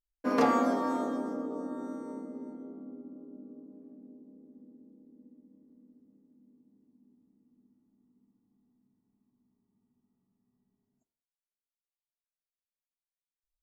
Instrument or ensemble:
dan tranh